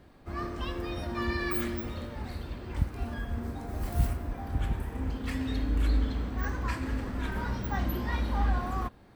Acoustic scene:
park